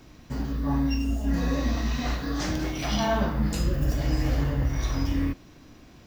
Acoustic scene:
crowded indoor